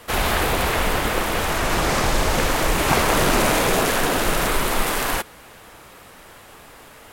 Ocean gentle waves on beach fizzing bubbles
Calm waves crashing on a beach with the sound of fizzing bubbles as they break to an end. Recorded in Walton-on-the-Naze, Essex, UK. Recorded with a Zoom H6 MSH-6 stereo mic on a calm spring morning.
Beach, bubbles, calm, Essex, gentle-waves, North-sea, Ocean, Ocean-ambient, Ocean-waves, sea-bubbles, spring, Wave-bubbles, Waves, Zoom-h6-msh-6, zoomh6msh6